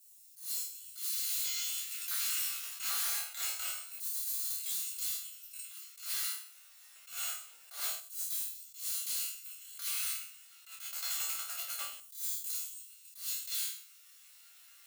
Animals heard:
White-browed Sparrow-Weaver